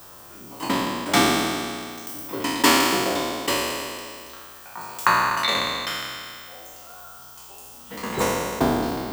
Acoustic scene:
kitchen